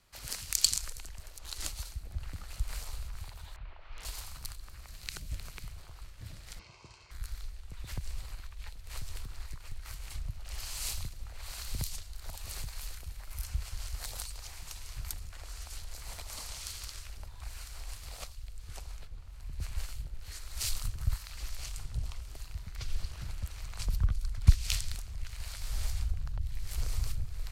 Walking through grass
A person walks through dry grass in the countryside. Recorded with a Rode NTG mic and Zoom H6 recorder.
countryside, walking, field-recording, tall, crushing, rural, grass, feet, dry-grass